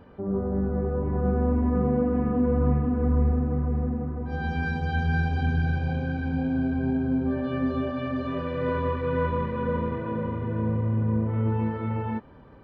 Distant zebra C
ableton, loop, zebra